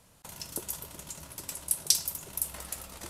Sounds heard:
bathtub (filling or washing), domestic sounds and home sounds